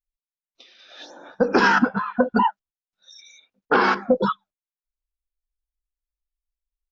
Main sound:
cough